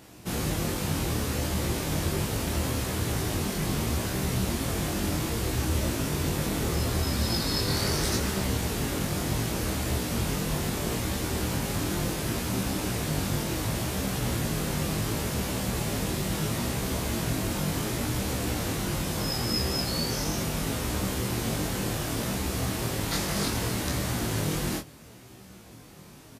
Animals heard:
Black-throated Blue Warbler, Black-throated Green Warbler